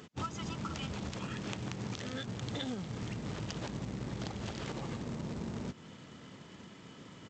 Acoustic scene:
car